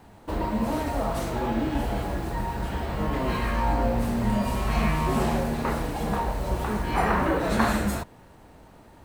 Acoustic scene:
cafe